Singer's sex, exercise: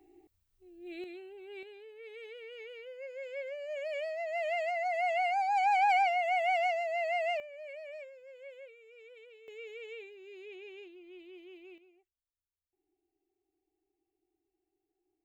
female, scales